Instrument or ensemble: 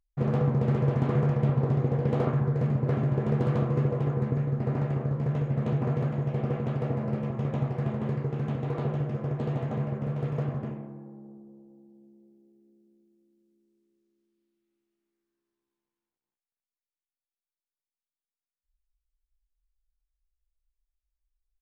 timpani